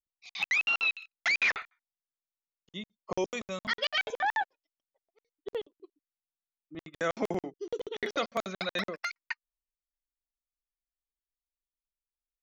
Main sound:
sigh